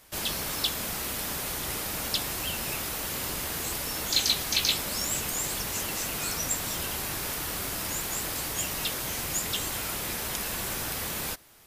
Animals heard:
Gray-backed Camaroptera, Red-cheeked Cordonbleu